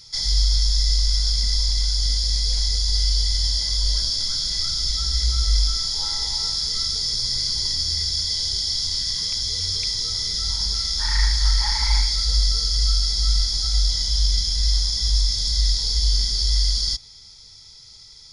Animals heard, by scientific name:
Boana albopunctata